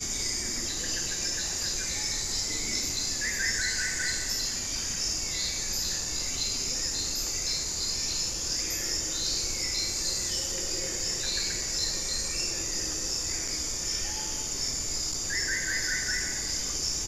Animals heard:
Black-faced Antthrush, Cinereous Tinamou, Hauxwell's Thrush, Screaming Piha, Solitary Black Cacique